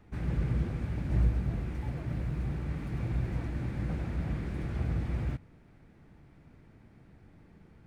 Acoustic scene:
subway